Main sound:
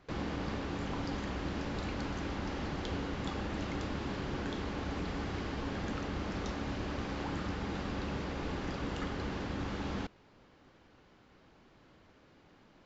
pump